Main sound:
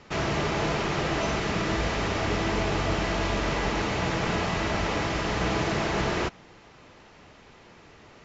fan